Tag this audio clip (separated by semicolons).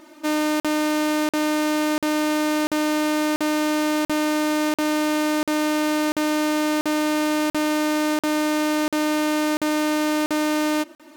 clean; oscillator